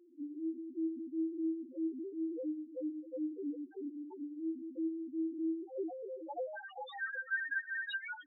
Wah Wah Wah Wah
Short little upbeat electronic music loop
beat, electronic, happy, loop, music